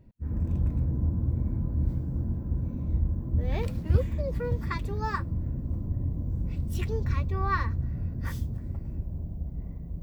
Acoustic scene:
car